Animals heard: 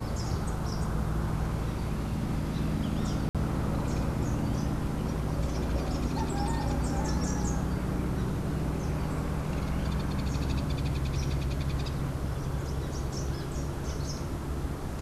Hoffmann's Woodpecker, Rufous-capped Warbler